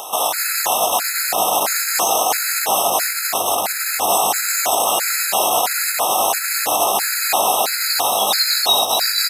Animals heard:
Black-capped Chickadee, Golden-crowned Kinglet, Hermit Thrush, Pine Warbler, Winter Wren